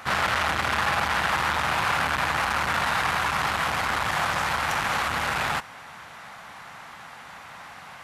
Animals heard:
Gray Catbird